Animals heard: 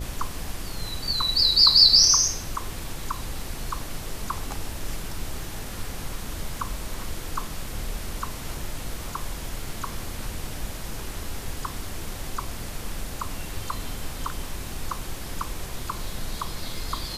Black-throated Blue Warbler, Eastern Chipmunk, Hermit Thrush, Ovenbird